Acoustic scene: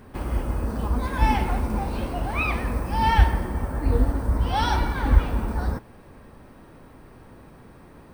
park